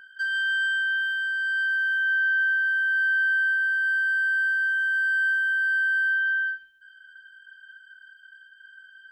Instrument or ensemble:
clarinet in bb